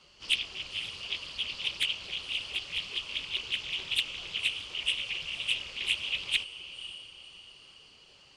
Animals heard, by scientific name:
Boana faber, Elachistocleis bicolor, Sphaenorhynchus surdus